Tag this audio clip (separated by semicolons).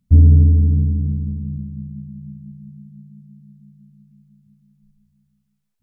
velocity; 1-shot; tom; drum